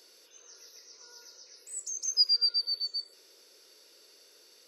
Recorded on a walk close to my home in Essex, UK (furthest distance from home was just under a kilometre). This involved walking through a housing estate then along an unmade path bordered by trees, bushes and close to a meadow.
Birds that can be heard include the following with approximate timings (this list is not exhaustive).
0.00 Blackbird
0.51 Great Tit
1.16 Blackbird Alarm Call
1.30 Blue Tit
1.36 Wren
2.12 Song Thrush
3.37 Robin
4.10 Wood Pigeon and Great Tit
4.25 Blackbird
5.17 Blue Tit
6.42 Great Spotted Woodpecker
7.26 Great Tit
7.52 Chiffchaff
8.41 Blackbird
Other birds that can be heard include pheasant, carrion crow, dunnock, Canada geese in flight and a peacock.
Recorded with parabolic mic attached to a Zoom F6 on 3rd April, 2022.